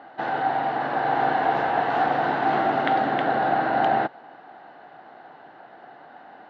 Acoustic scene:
elevator